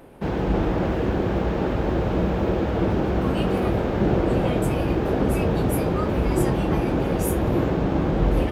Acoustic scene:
subway